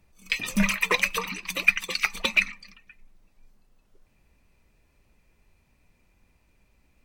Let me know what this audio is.
Water in a metalic drinkbottle being shaken.